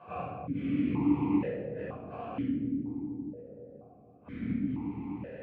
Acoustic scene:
residential area